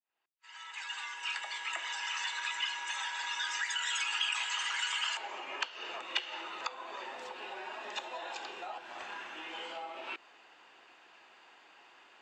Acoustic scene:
cafe